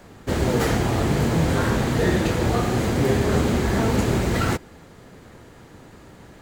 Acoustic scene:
crowded indoor